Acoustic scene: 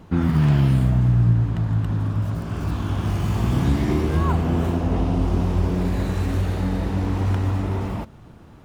street